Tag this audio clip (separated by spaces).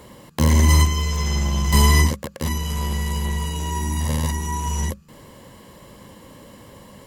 electro riser